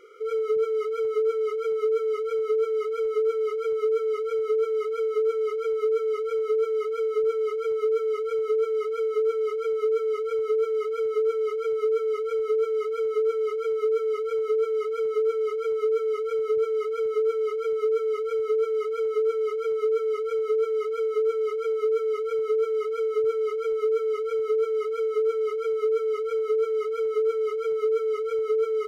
Processing 440 Hz tones generated in Audacity. Used Wah-wah, that's all I can remember. Then, made 2 different channels (L/R)